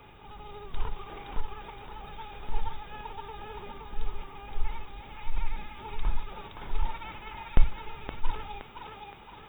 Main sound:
mosquito